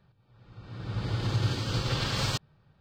High quality whoosh sound. Ideal for film, TV, amateur production, video games and music.
Named from 00 - 32 (there are just too many to name)
swoosh, swish, whoosh